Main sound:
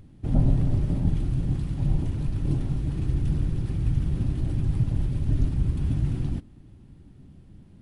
thunder